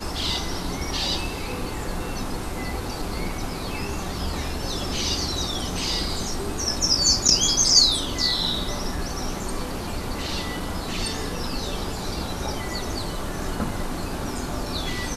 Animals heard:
Bronze-winged Parrot, Slate-throated Redstart, Yellow-backed Oriole